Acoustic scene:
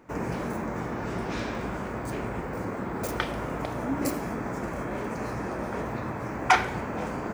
subway station